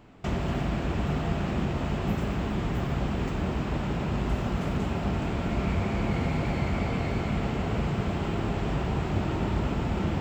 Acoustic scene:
subway